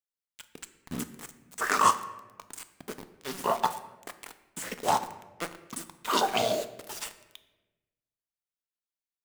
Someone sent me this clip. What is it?
2 Zombies eating
saliva, zombies, chewing, eating